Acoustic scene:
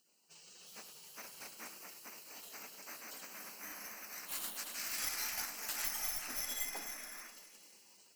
bus